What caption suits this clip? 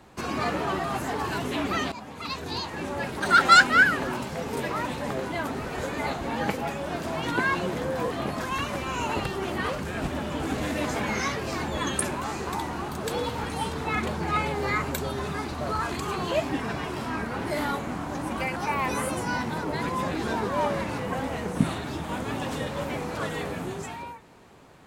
Playground Milton Park 3
Recording of loads of children and adults on a a playground.
Location: Milton Park, Cambridge, UK
Equipment used: Zoom H4 recorder
Date: 24/09/15
adults, children, kids, play, playground, talking